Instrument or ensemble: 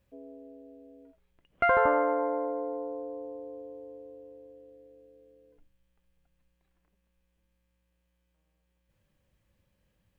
electric guitar